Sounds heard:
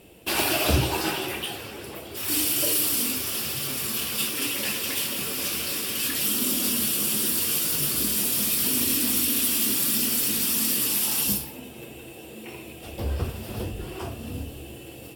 door open close, running water, toilet flushing